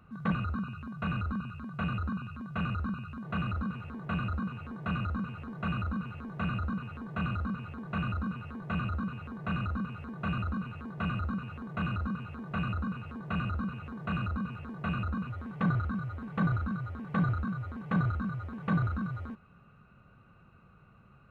various rhyhms
A rhythmic loop. Different bends are activated on the keyboard in time with the loop.
sk-1, rythmic, drum-machine, circuit-bent, lo-fi, casio